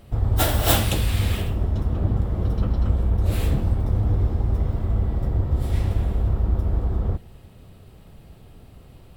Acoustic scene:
bus